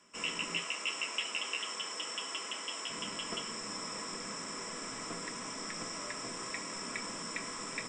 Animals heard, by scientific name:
Sphaenorhynchus surdus